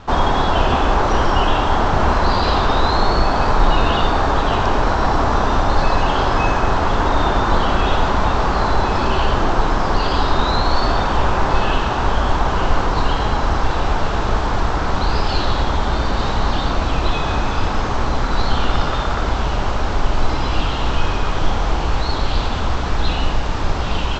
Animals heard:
Black-capped Chickadee, Black-throated Green Warbler, Blue Jay, Downy Woodpecker, Eastern Phoebe, Eastern Wood pewee, Red-eyed Vireo, Scarlet Tanager